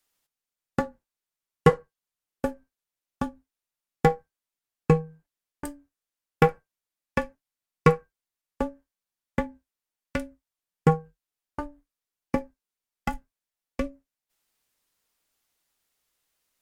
Steel Tube Strikes
A mono recording of a steel tube being struck by hand at one end, the other end pointing towards the mic.